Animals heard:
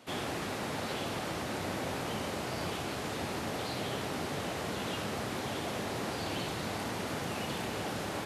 Red-eyed Vireo